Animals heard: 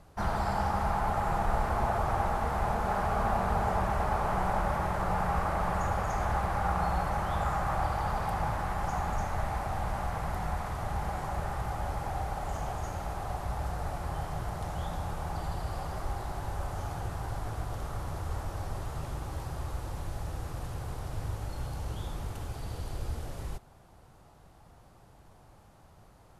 Eastern Towhee, unidentified bird